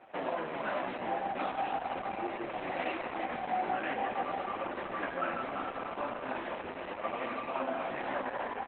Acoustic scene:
crowded indoor